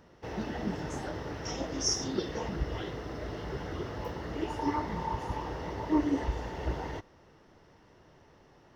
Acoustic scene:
subway